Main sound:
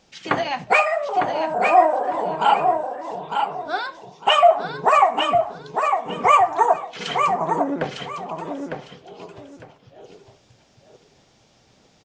dog bark